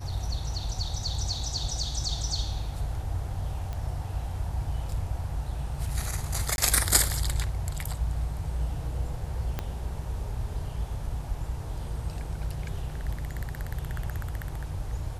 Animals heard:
Ovenbird